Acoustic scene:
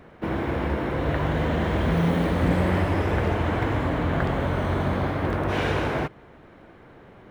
street